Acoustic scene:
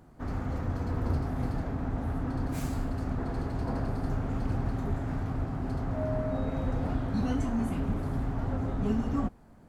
bus